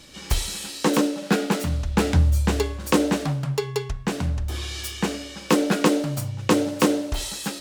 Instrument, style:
drum kit, neworleans